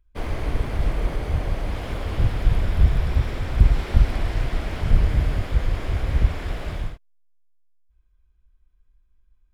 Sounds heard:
waves and surf, ocean, water